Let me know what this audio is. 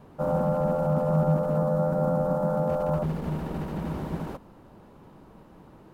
2-bar ambient loop; has a foghorn-like character to it; bit of a ground
hum feel in the background; created with Native Instruments Reaktor and Adobe Audition
loop, 2-bars, hum, noise, sound-design, ambient